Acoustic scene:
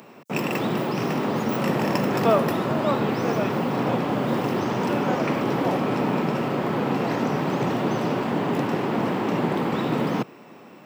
park